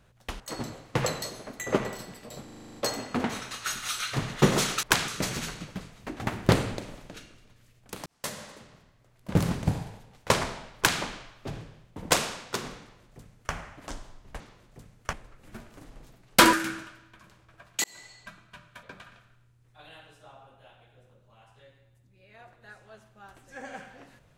room ransack 2
A recording made of the stage manager and director pretending to be nazi officers searching for valuables in an apartment on the set of a production of The Diary of Anne Frank.
Stomping, knocking things over, pushing things around. Opening and closing drawers, but not actually breaking anything.
This recording was cut short as a plastic bowl was knocked over, making a distinctly anachronistic sound...
(recently renamed)
bowl, frank, tableware, stomp, crash, clatter, anne, violence, silverware, glass, ransack, plastic